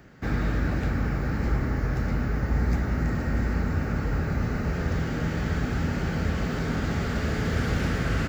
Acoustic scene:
street